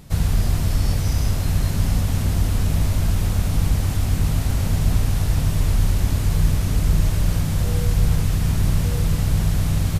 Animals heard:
Black-throated Green Warbler, Mourning Dove